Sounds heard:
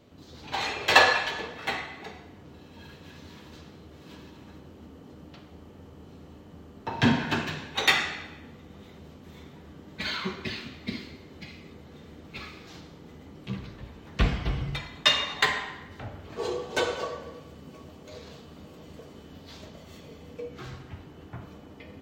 cutlery dishes, wardrobe drawer open close